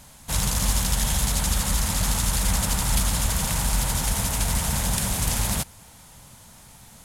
This is the recording field watering sprinklers.
Recorded with Sound Devices 302 + 2x Primo EM172 Omnidirectional mics.
field, field-recording, sprinkler, water, watering